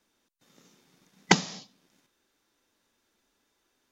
A book closing.